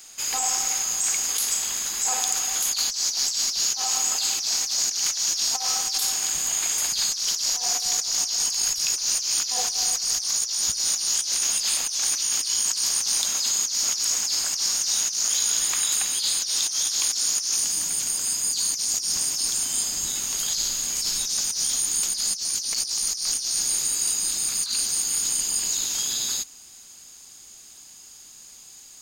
Thailand jungle morning crickets, birds echo +water drops on plants3 natural
Thailand jungle morning crickets, birds echo +water drops on plants natural
birds, field-recording, Thailand, water, drops, crickets, morning, jungle